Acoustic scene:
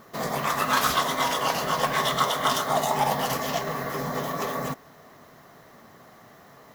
restroom